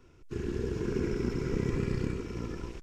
A monster growl made by accident. Oops!